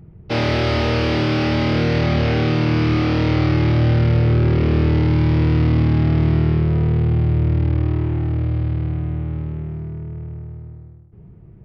D#2 Power Chord Open